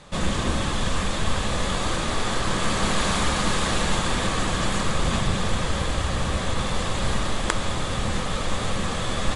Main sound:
thunder